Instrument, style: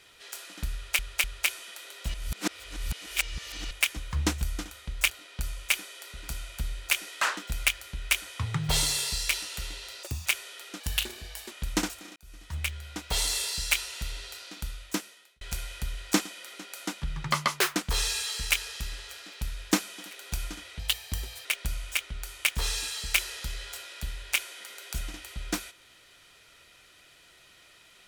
drum kit, funk